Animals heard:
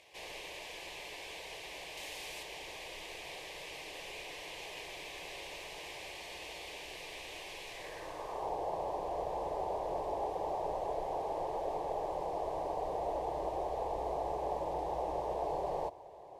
Black-throated Green Warbler